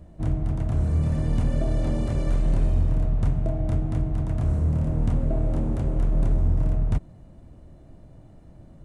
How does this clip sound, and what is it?
The story behind the sign of Scorpio (Scorpius) : The Giant Scorpion Hunter vs The Giant Human Hunter.
This is about the battle between Scorpio and Orion. The battle that was so lively, so remarkable, that it even caught the attention of Zeus, the God of the Sky and the Thunder.
Sounds used:
[2020-03-01].
[2020-03-01].
[2020-03-01].
The story:
It all began with the hunter Orion.
Orion was a giant, and a skilled hunter who used to hunt and kill animals. He one day made a bold claim - that he can kill all living creatures on Earth.
Orion threatened to kill all the creatures in the world, most possibly to impress Artemis, the Goddess of the Wilderness, among others.
Gaia, the Goddess of the Earth, heard about this, and felt that the creatures in the world, her children, were in danger.
She had to do something about Orion, and schemed together with Apollo, the God of the Light and the Art, and who was also the twin brother of Artemis, to assassinate Orion.